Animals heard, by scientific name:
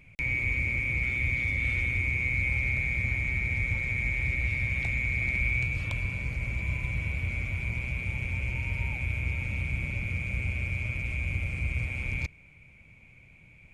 Gryllotalpa orientalis